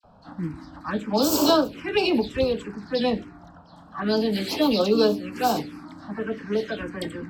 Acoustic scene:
restaurant